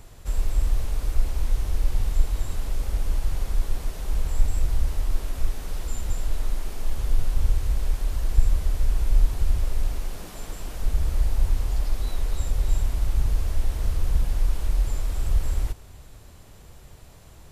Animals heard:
Golden-crowned Kinglet, Mountain Chickadee